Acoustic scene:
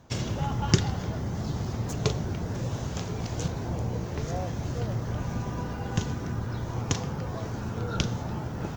park